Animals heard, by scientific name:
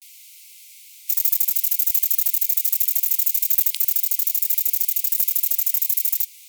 Vichetia oblongicollis